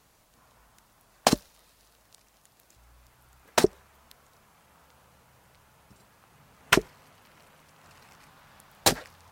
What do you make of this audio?
Knife/sword stab #2
A knife or sword being repeatedly stabbed into something...or someone.
knife, sword, stab, slash